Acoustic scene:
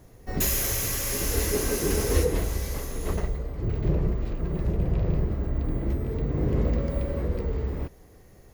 bus